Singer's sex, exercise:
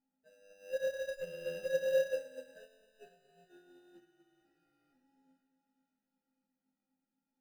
female, scales